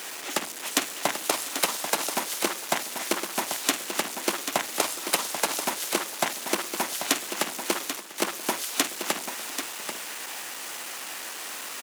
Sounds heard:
run